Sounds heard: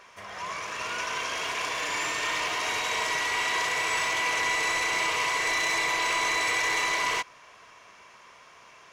domestic sounds and home sounds